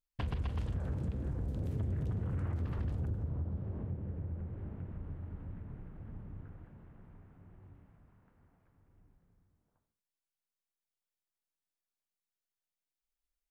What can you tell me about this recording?
[BG] Combat
A very brief combat zone background clip.
It was made to be played very low in the background, just to support the foreground action of a short transitional scene. So there is not a lot of in-your-face action. Mostly a rolling rumble to represent distant off screen elements, and mid-distant small arms fire.